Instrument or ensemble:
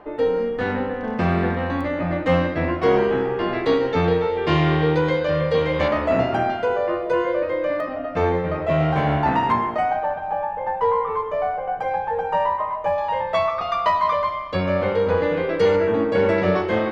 solo piano